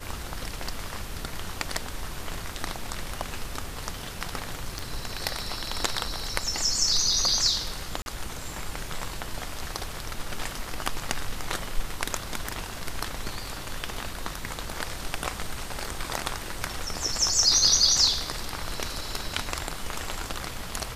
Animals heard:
Blackburnian Warbler, Chestnut-sided Warbler, Eastern Wood pewee, Pine Warbler